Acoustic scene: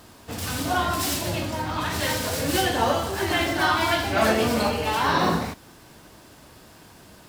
cafe